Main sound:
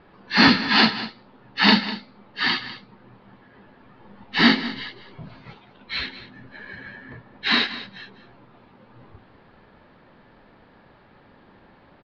sniff